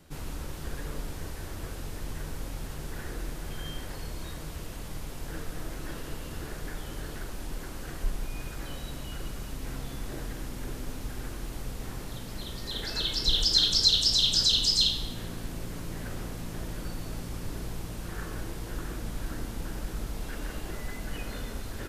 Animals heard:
Hermit Thrush, Ovenbird, Red-winged Blackbird